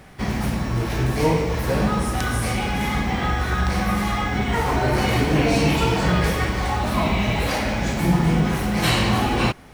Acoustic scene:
cafe